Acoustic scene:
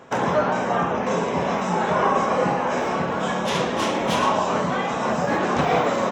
cafe